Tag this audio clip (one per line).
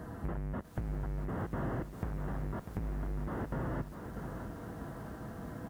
distortion
minimal
lo-fi
loop
noise
hard
beat
bass
drum